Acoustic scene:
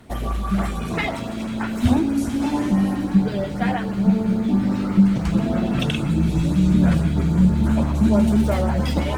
crowded indoor